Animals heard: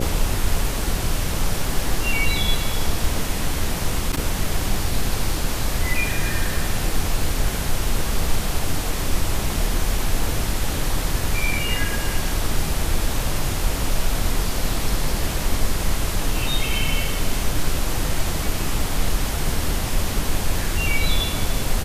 Wood Thrush